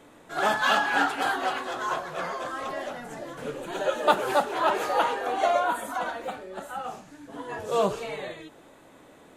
small group
ls5, group, Olympus